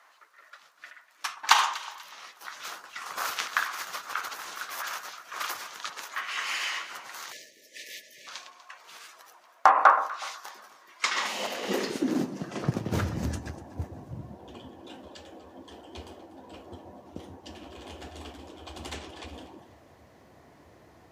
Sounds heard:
cutlery dishes, door open close, footsteps, keyboard typing